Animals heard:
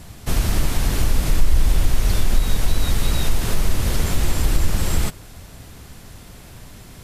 Golden-crowned Kinglet, Mountain Chickadee